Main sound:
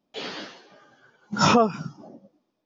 sigh